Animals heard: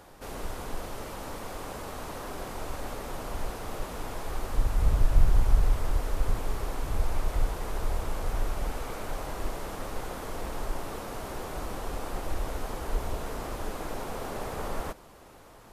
Steller's Jay